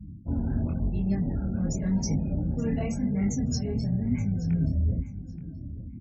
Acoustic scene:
bus